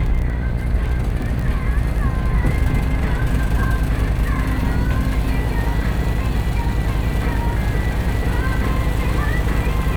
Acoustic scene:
bus